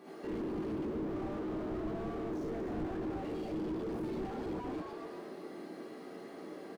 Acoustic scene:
car